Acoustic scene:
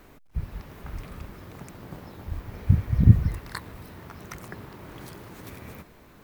park